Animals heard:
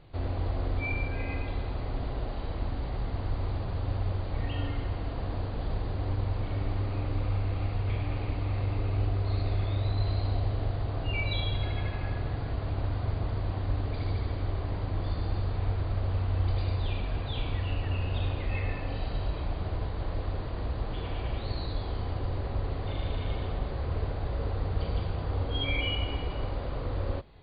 Eastern Wood-Pewee, Wood Thrush